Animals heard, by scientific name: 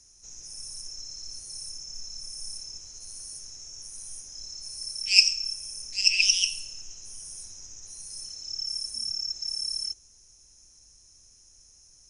Dendropsophus minutus